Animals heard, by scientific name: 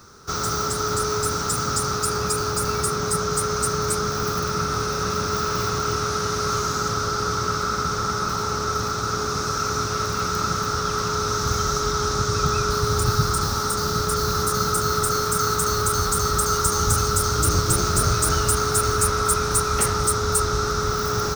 Magicicada septendecula